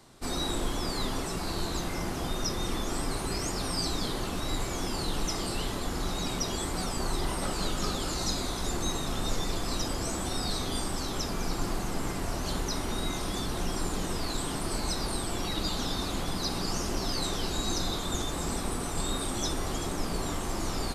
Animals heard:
Rufous-collared Sparrow, unidentified bird